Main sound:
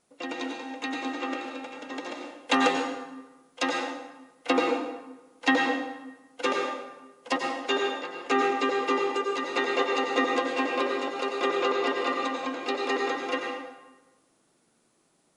violin